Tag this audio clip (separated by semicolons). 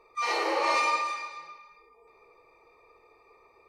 squeak; hospital; friction; metal; percussion; stool